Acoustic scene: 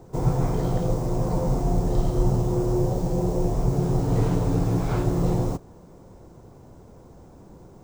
elevator